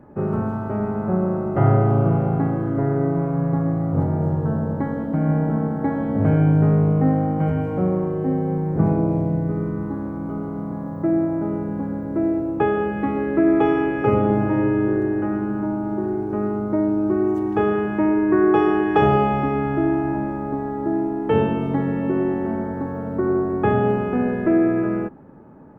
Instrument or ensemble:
solo piano